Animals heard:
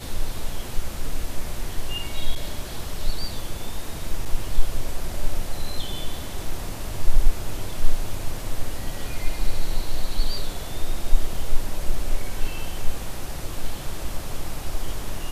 Eastern Wood pewee, Ovenbird, Pine Warbler, Wood Thrush